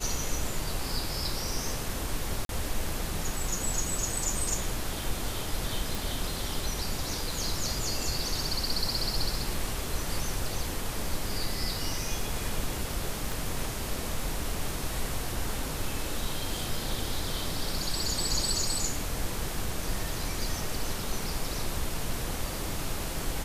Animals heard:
Black-throated Blue Warbler, Blackburnian Warbler, Hermit Thrush, Magnolia Warbler, Nashville Warbler, Ovenbird, Pine Warbler, Winter Wren